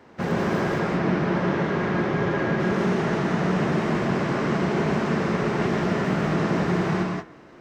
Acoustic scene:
subway station